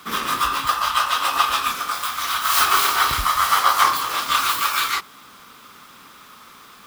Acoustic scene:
restroom